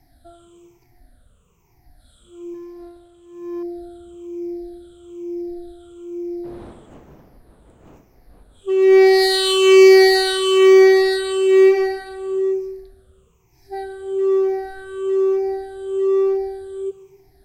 Scale by Duduk (dynamic variation) - Armenian double-reed wind instrument
Recorder: Zoom H4n Sp Digital Handy Recorder
Studio NICS - UNICAMP